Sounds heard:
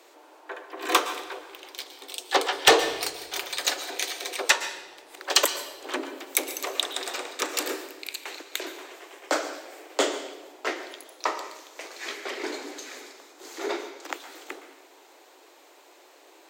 door open close, footsteps, keychain